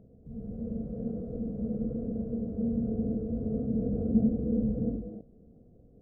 This sample was generated by blowing onto a web mic with the resulting sound low pass filtered and put through a deep reverb plug-in. The recording and sound processing was done using Ableton Live 7.